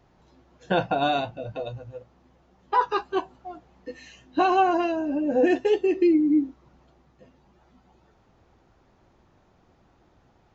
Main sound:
laughter